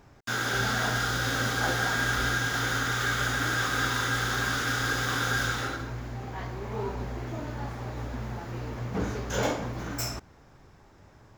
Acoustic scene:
cafe